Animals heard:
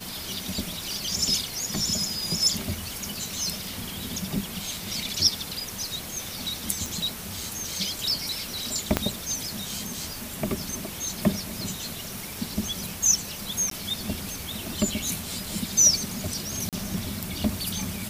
Superb Starling